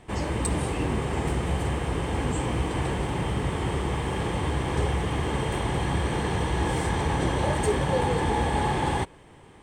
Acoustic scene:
subway